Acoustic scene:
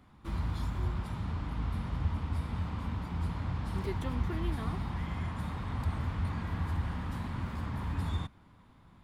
car